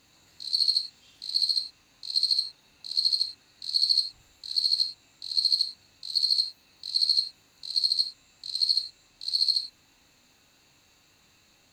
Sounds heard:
cricket, insect, wild animals, animal